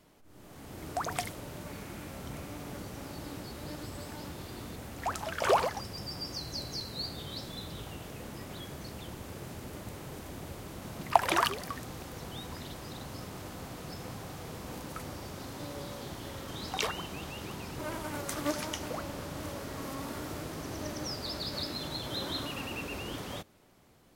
Järvenranta toukokuussa, hiljaista, pikkukalat pulahtavat tyynen veden pinnassa. Hyönteisiä ja taustalla vähän pikkulintuja. Metsän kohinaa. Kevät, kesä.
Äänitetty / Rec: Zoom H2, internal mic
Paikka/Place: Suomi / Finland / Sysmä, Soiniemi
Aika/Date: 26.05.2012